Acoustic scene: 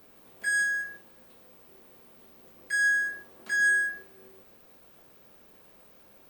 kitchen